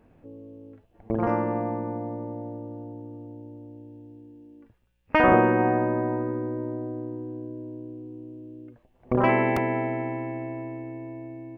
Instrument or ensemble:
electric guitar